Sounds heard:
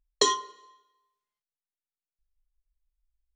cowbell, bell